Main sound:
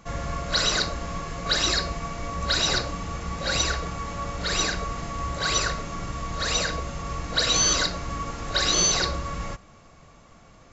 slide rail